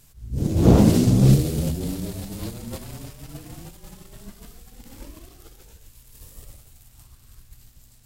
masking tape reversed
peeling tape off of a masking tape roll (reverse)
tape, reverse, MTC500-M002-s14, masking, manipulated